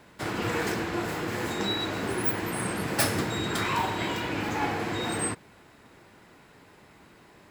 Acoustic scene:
subway station